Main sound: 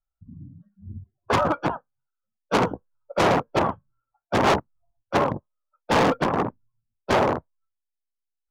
cough